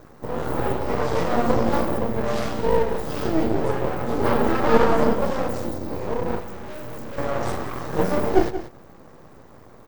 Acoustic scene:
crowded indoor